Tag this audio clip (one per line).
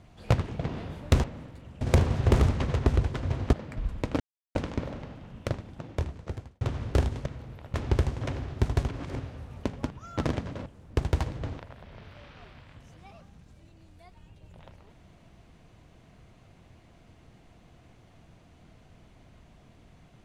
slapback
fireworks
Canada
Montreal
reflection
echo
big